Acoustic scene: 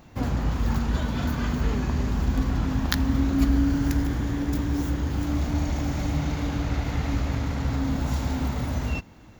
street